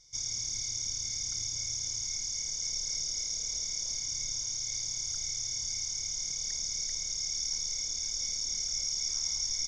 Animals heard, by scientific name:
Boana albopunctata